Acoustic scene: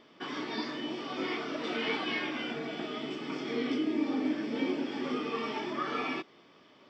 park